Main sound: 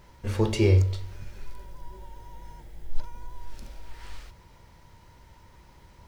mosquito